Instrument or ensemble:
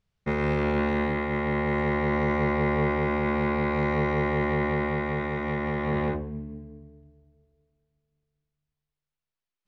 cello